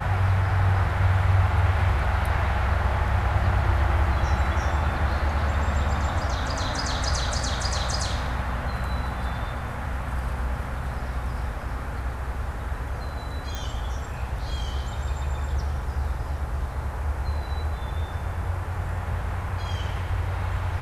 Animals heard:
Black-capped Chickadee, Blue Jay, Ovenbird, Song Sparrow